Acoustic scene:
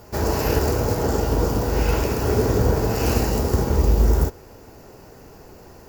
elevator